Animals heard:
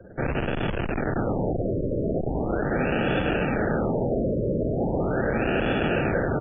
Red-winged Blackbird